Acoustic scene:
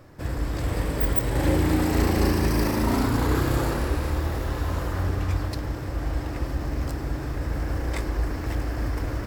street